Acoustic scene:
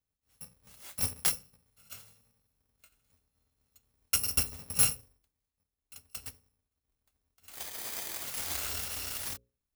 kitchen